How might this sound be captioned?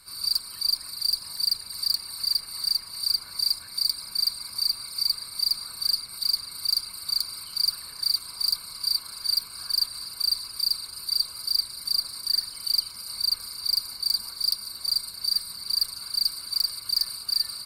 COUNTRY NIGHT CRICKETS
At a friend’s garden at night (23h12). Les Ravières (center of France) , 2018/5/26. Recorded with a Rode NT4, Sound Devices 302 and Olympus LS 100, flat, countryside mood with a lots of crickets (le « grillon bourbonnais »), frogs at the background and sometime an owl.
ambience, field-recording